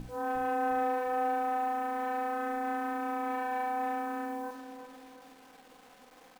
One of several multiphonic sounds from the alto sax of Howie Smith.
multiphonic, sax, howie, smith